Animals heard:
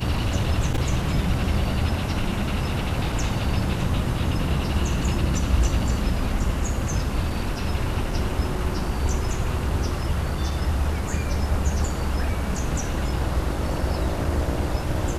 Ringed Kingfisher, Rufous-capped Warbler